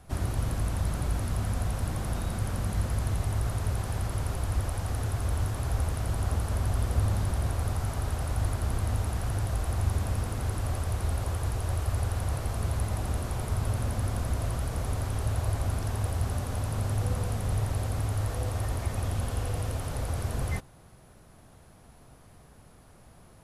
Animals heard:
Red-winged Blackbird